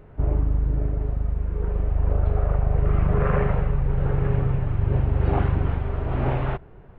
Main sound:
helicopter